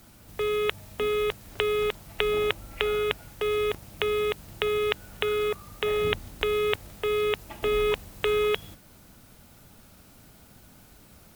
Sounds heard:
telephone, alarm